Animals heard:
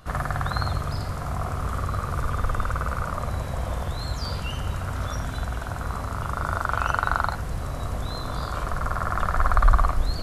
Common Grackle, Eastern Phoebe